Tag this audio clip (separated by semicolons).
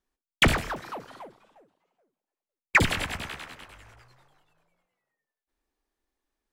Shoot; Gun; Lazer; Weapon; Sci-Fi; SciFi; Space; Laser